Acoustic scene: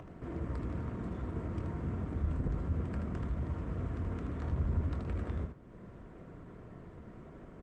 residential area